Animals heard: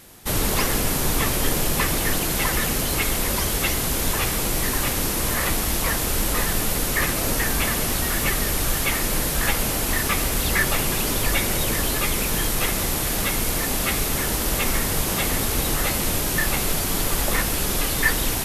Erckel's Francolin